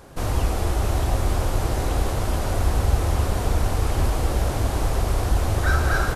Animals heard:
American Crow